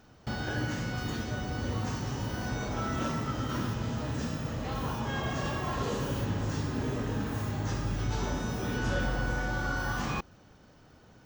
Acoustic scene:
cafe